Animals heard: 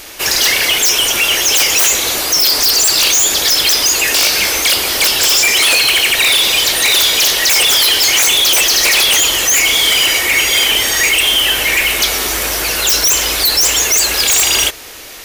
Amethyst Sunbird, Gray-backed Camaroptera, White-browed Robin-Chat